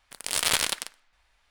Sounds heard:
fireworks, explosion